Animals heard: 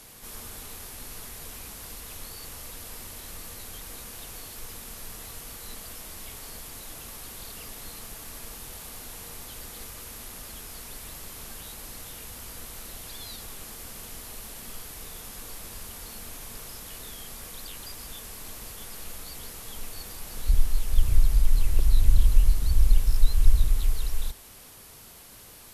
Eurasian Skylark, Hawaii Amakihi